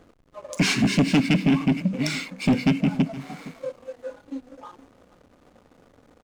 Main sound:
laughter